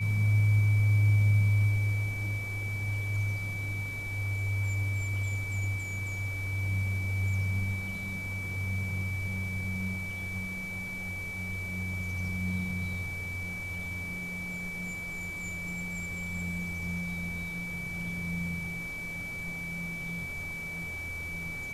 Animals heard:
Golden-crowned Kinglet, Mountain Chickadee, Western Tanager